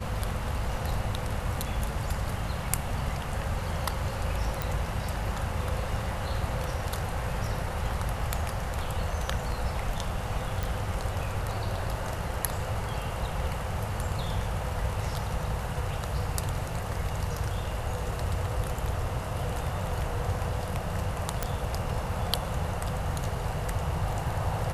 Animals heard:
Gray Catbird